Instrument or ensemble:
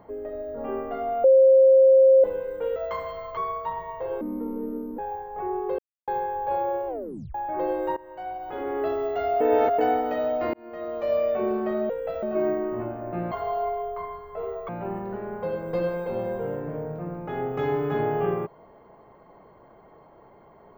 solo piano